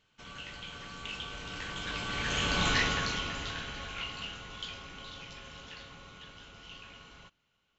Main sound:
pump